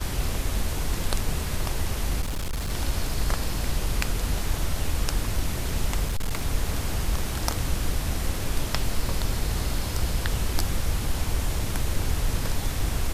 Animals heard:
Dark-eyed Junco